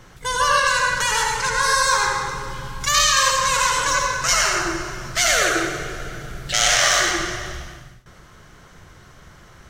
Master Kazooist Cartoon Kevin getting very forceful in front of a cheap Radio Shack clipon condenser with Cooledit effects.
free, improv, kazoo, sample, sound